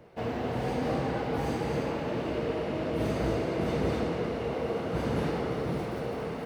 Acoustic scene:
subway station